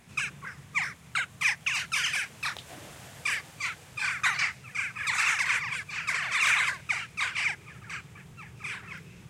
20161002 jackdaw.flock.62
Callings from a 40-odd Jackdaw group in flight, with the noise of air friction on their wings (at 10'). Audiotechnica BP4025 > Shure FP24 preamp > Tascam DR-60D MkII recorder. Recorded in the middle of nowhere, near Torre de San Antonio (Gerena, Sevilla Province, S Spain).
south-spain, birds, nature, field-recording, Western-jackdaw